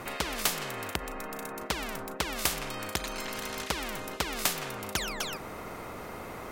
Loop with a pleasant melody and drums. cheers!
120-bpm, atmospheric, chillout, click, delay, drum, drumloop, glitch, loop, organic, pad, synthesizer